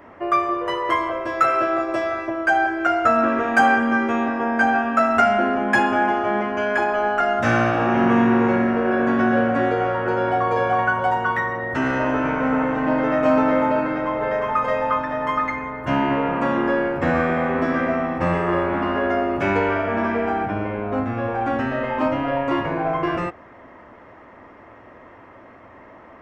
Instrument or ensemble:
solo piano